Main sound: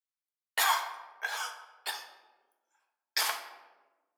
cough